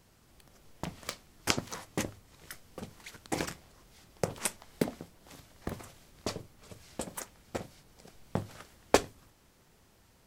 concrete 12b squeakysportshoes shuffle
Shuffling on concrete: squeaky sport shoes shoes. Recorded with a ZOOM H2 in a basement of a house, normalized with Audacity.
footstep, step, steps, footsteps